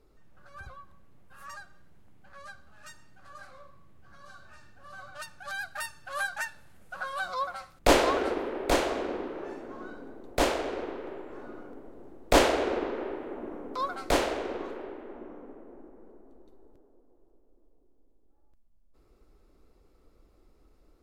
Goose Hunt
A sound I put together for a show I'm assistant directing. I thought it may be helpful to upload it so others could use it as well.